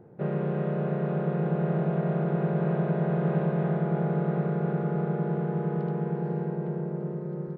use accordion as a sound effect...it recorded by H1 handy recorder...slow down and reverb by Premiere CS5